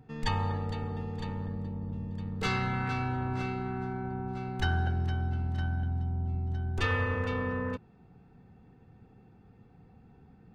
Ableton guitar loop2